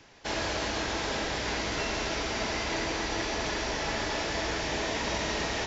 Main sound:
fan